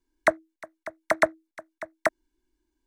tec2011 3-126bpm
Minimal techy loop @ 126 bpm.
126bpm, loop, minimal, percussive, sound, tech, techno